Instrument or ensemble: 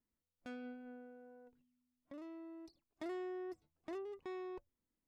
acoustic guitar